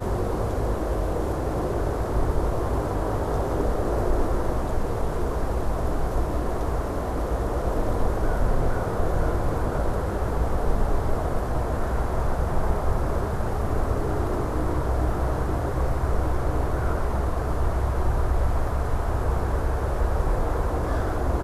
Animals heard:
American Crow